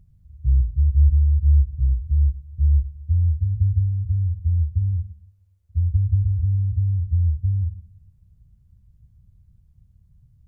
Don Gorgon (Bass)
Don Gorgon F 90.00bpm (Bass)
Rasta, Reggae, Roots